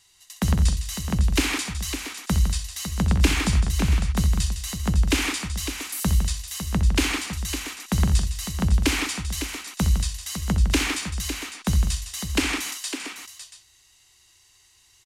Drums Electronic Loop 128 bpm
IDM ambient experimental drums loop. 128 bpm
w3ird0-d4pth
sticks, percs, 130-bpm, drum-loop